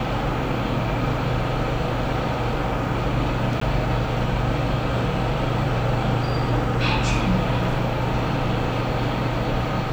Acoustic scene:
elevator